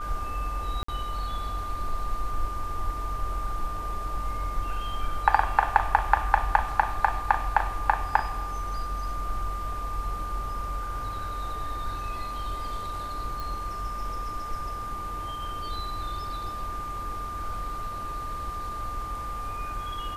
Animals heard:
American Crow, Hermit Thrush, Winter Wren, Yellow-bellied Sapsucker